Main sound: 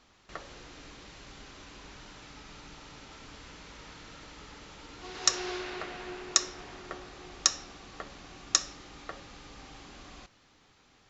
valve